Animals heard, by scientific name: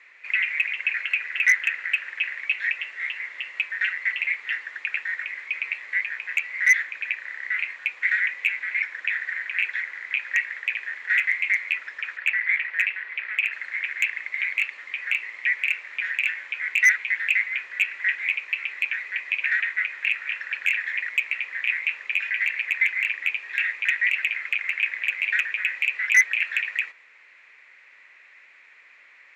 Boana bischoffi, Sphaenorhynchus surdus